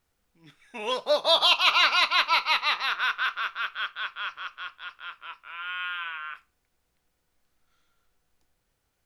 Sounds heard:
laughter, human voice